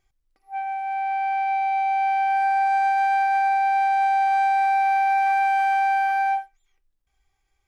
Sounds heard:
wind instrument and woodwind instrument, musical instrument, music